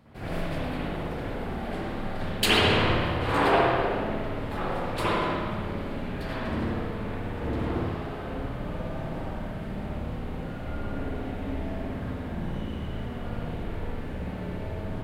Hallway of University in silence
Hallway of the university silently, only listens the sound of a door that is opened accompanied of a few steps. There are no dialogs.
Interior of Gandía's Universidad Politécnica.
Recorded with headword binaural microphones Soundman OKM
university, noise, field-recording, atmosphere, hallway, background, stereo, ambience, silence, ambient, door, binaural